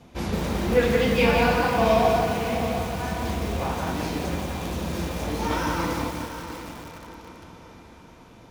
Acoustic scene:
cafe